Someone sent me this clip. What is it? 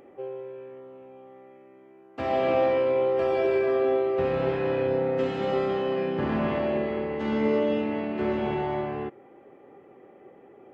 Light Playful sounds3
Wrote/recorded a playful tune using Ableton Live 9.
Pizzicato and Staccato strings done with Native Instrument's Kontact5 player.
Piano and reverb using Ableton's stock plugins
hope this helps and is useful for your next project.
cheers,